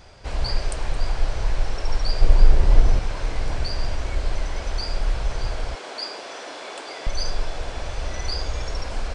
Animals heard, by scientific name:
Adenomera marmorata